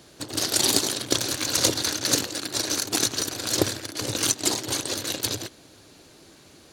Big box of lego bricks being mixed around by hand. Microphone: Rode NTG-2. Recording device: Zoom H6.
toys-noise, clicking, play, clack, noise, clicks, sound, click, toys, legos